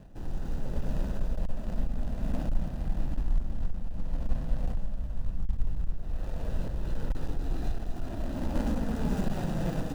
These are the sounds of commercial and private jet aircraft landing at Love Field in Dallas, Texas on Sunday, October 16th, 2011.
jets, Jets-landing, landing, Love-Field